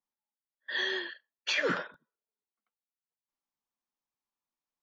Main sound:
sneeze